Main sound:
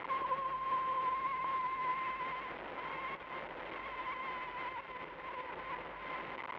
mosquito